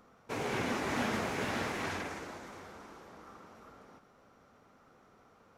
Sieg ICE +7db
Siegburg Bahnhof train station stereo recording. It´s a stereo track of the Deutsche Bahn ICE train passing trough Siegburg station. Has a little bit of human cellphone talking and soft traffic background. Hope works for you.
Train, Stereo, free, siegburg, Railway, ln, Field-Recording, k